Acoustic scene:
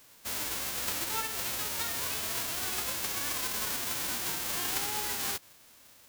restaurant